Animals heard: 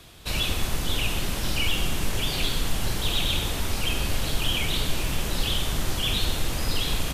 Red-eyed Vireo